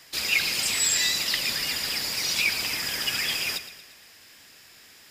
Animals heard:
Southern Black-Flycatcher